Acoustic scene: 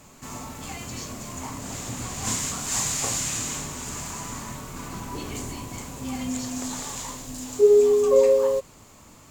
elevator